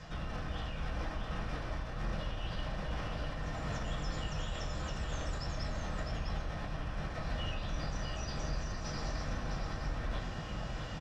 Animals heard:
Black-and-white Warbler, Nashville Warbler, Red-eyed Vireo